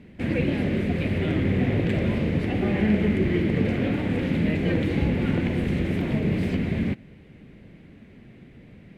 15-1-pedestrian zone
Quiet pedestrian zone. People walking, Prague.
zone, prague, calm, pedestrian